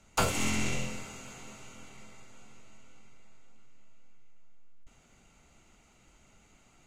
Sci-Fi Impact
A futuristic impact sound. Could be used as a force field hit.
Hope you like it!
alien, boom, echo, force, force-field, future, fx, impact, reverb, robot, sci-fi, scifi, sfx, soundesign, space, spaceship, sudden